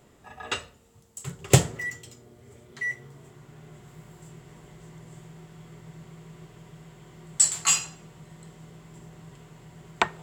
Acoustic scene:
kitchen